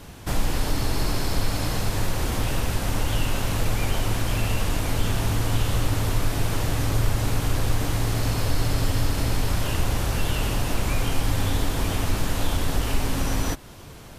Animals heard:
American Robin, Black-throated Green Warbler, Pine Warbler